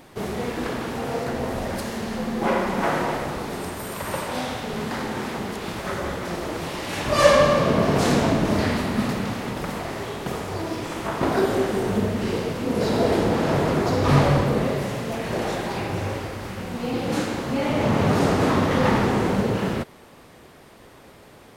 Churchgoers and tourists in the church of Madonna del Sasso.
They are leaving after mass or taking pictures.
Recorded in Ticino (Tessin), Switzerland.